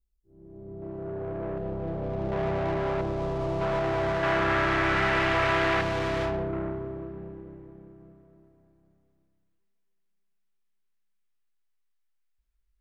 Bright riser
short riser made with vst & plugin, check the pack for other mood
fx, bright, texture, riser, soundeffect, rise, synth